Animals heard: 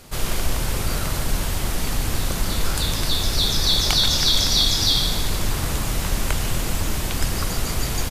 Ovenbird, Unknown